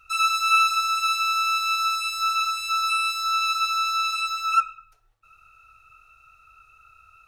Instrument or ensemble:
tenor saxophone